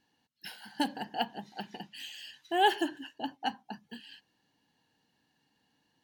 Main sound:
laughter